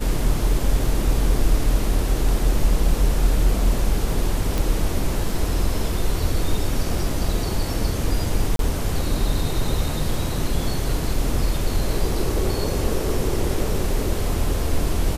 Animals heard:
Winter Wren